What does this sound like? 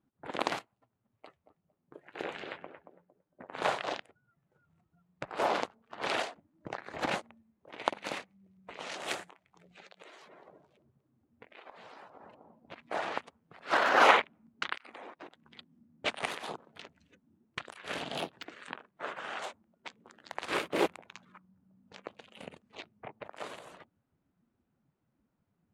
Male footsteps in trainers scraping against gravel
release, gravel, stone, foostep, scrape